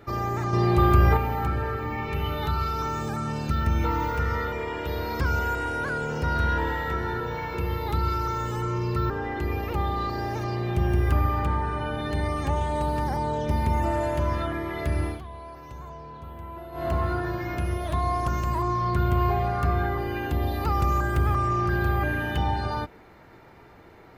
Loopable. Composed, mixed and mastered overnight. Good for adventure games etc.
For "derivatives" (in which we've used other people's sounds) find the links to check the original author's license.